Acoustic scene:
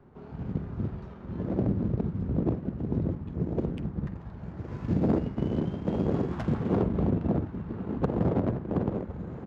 street